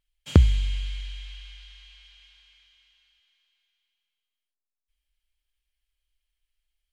l4dsong loop end
End (or break) for drumloop